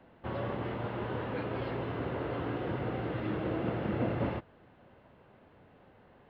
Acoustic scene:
subway